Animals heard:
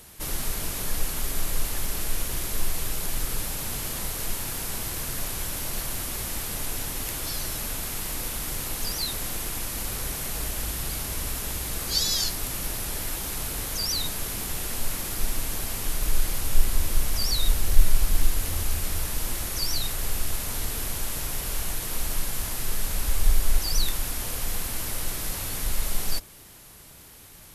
Hawaii Amakihi